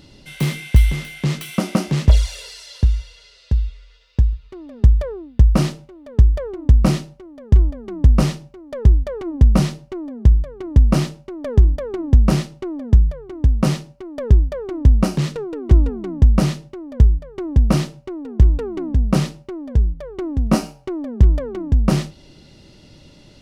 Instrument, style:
drum kit, rock